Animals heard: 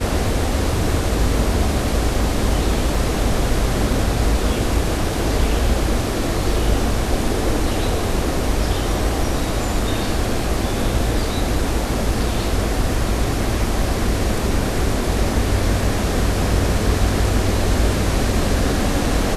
Song Sparrow